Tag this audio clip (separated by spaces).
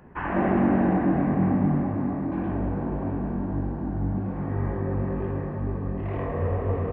dream space digital divine synth sweet reaktor organ ambient evolving granular freaky drone artificial horror dreamy multisample electronic pad soundscape smooth experimental